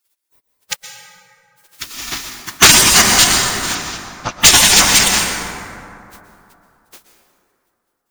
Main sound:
cough